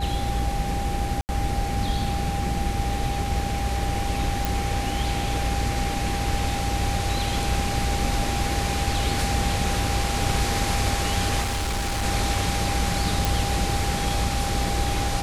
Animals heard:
Red-eyed Vireo